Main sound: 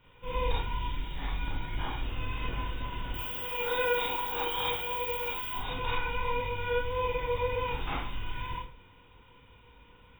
mosquito